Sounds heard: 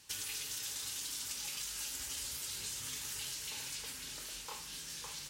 running water